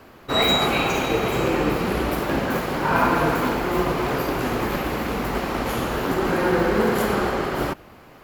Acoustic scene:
subway station